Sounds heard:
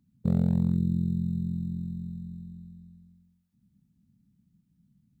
bass guitar, guitar, plucked string instrument, musical instrument, music